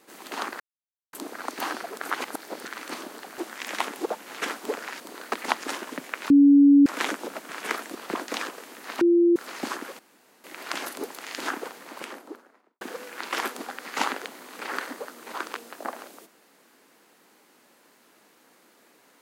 sound of footsteps on gravel. RodeNT4>iRiverH120(Rockbox)/ pasos sobre grava